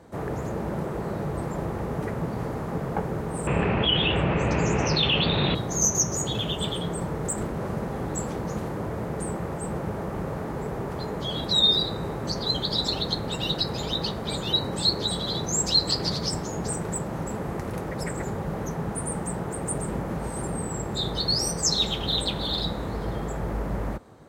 First recording I did with an Olympus LS-11 recorder. Not much difference to the LS-10.
Robin in Perthshire / Scotland.